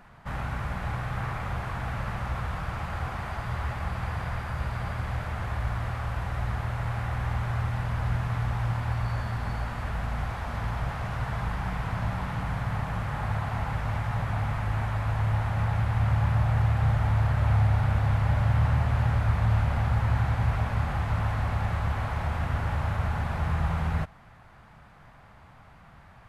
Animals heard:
unidentified bird